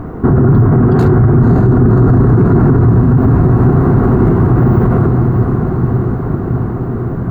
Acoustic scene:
car